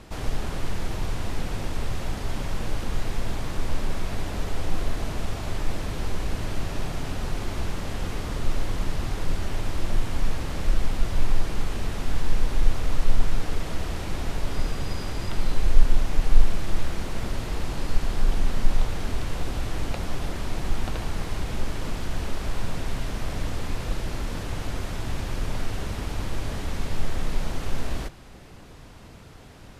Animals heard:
Black-throated Green Warbler